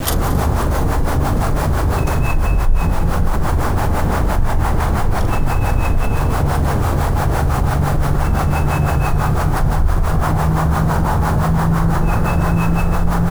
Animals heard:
Tufted Titmouse